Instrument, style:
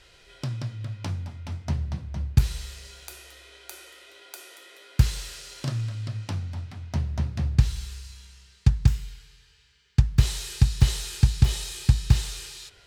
drum kit, rock